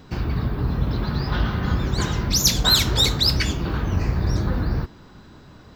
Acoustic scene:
park